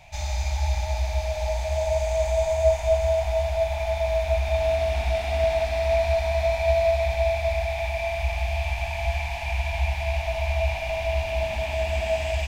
This was created with Paul's Extreme Sound Stretch program, my voice, and Audacity. I whispered a couple of times into the microphone and slowed it down a good bit in Paul's Stretch program. I think the result is pretty creepy!
Edit -- 8/23/10 -- Whoa, did NOT know that the file size was so big. Sorry about the huge file size, I'll try not to have them that big in my future sounds.